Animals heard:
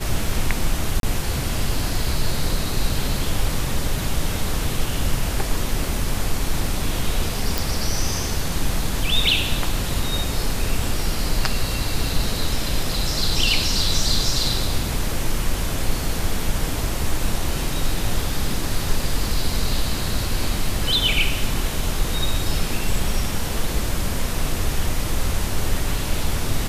Black-throated Blue Warbler, Brown Creeper, Ovenbird, Pine Warbler, Red-eyed Vireo